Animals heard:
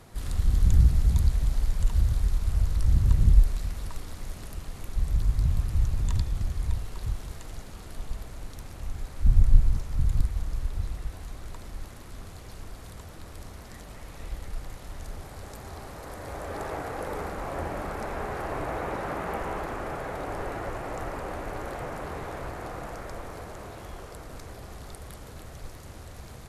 Mallard